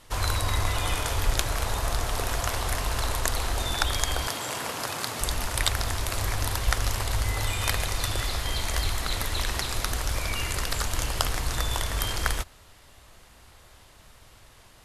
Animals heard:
Black-capped Chickadee, Northern Cardinal, Wood Thrush